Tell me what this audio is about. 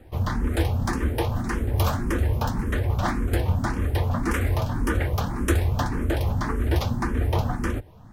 My dryer making rhythm :p
Rhythm, Dryer